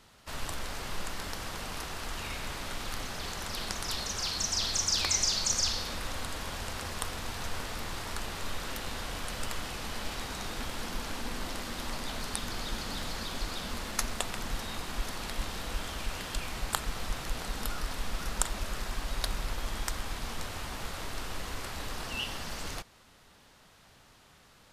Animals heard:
Black-capped Chickadee, Black-throated Blue Warbler, Ovenbird